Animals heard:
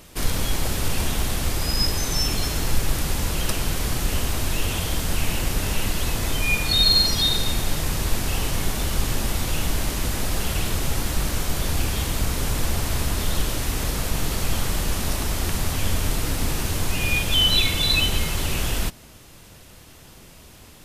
Hermit Thrush, Red-eyed Vireo, Scarlet Tanager